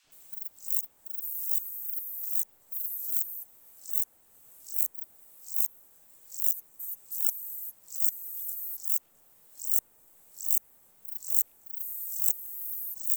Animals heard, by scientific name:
Euchorthippus elegantulus